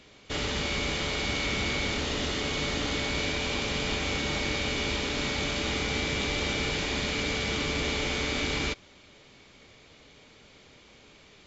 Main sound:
pump